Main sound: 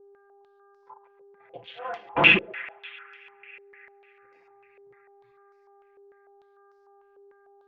cough